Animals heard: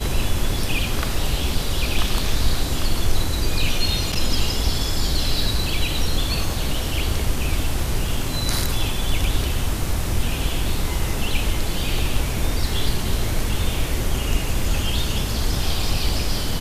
Black-capped Chickadee, Ovenbird, Red-eyed Vireo, Winter Wren